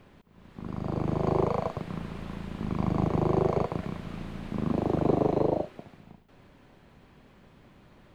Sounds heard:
purr, cat, domestic animals and pets, animal